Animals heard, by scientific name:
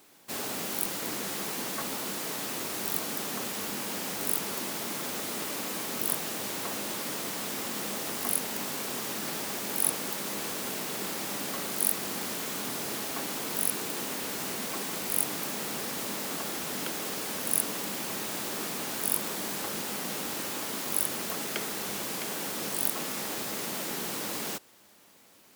Barbitistes ocskayi